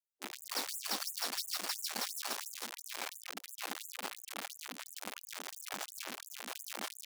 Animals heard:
Song Sparrow, Swamp Sparrow